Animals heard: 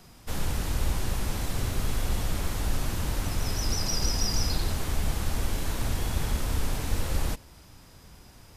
Black-capped Chickadee, Yellow-rumped Warbler